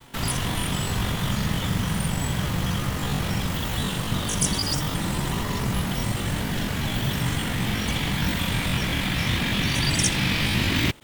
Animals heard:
American Crow, Black-capped Chickadee, Northern Cardinal